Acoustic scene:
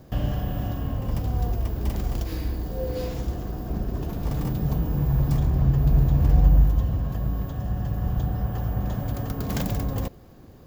bus